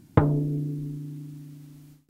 Tape Hand Drum 5
Lo-fi tape samples at your disposal.